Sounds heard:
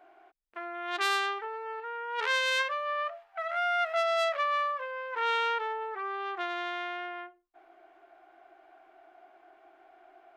trumpet, brass instrument, musical instrument, music